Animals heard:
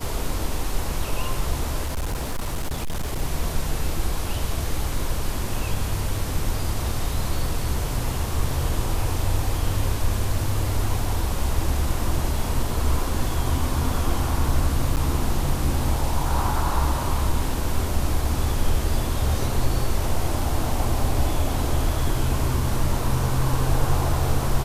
Blue Jay, Eastern Wood pewee, Red-eyed Vireo